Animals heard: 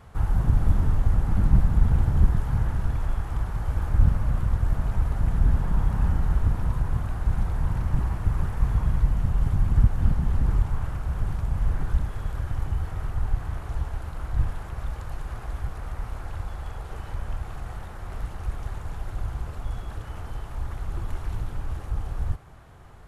Black-capped Chickadee